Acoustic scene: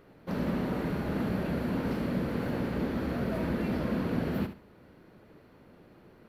subway station